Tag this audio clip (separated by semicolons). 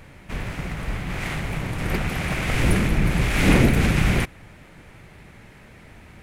canvas; field-recording; gale; rain; squall; storm; tent; weather; wind